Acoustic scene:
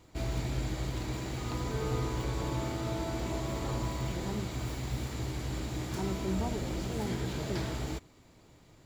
cafe